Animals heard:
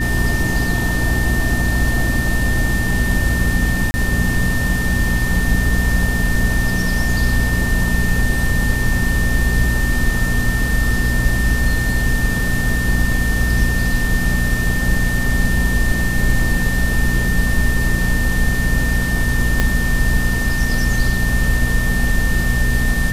Black-throated Green Warbler, Magnolia Warbler